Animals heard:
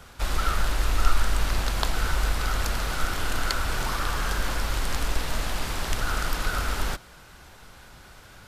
American Crow